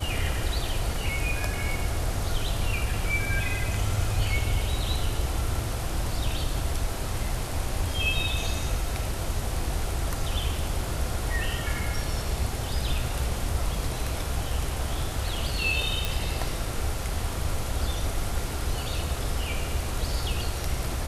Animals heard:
Red-eyed Vireo, Wood Thrush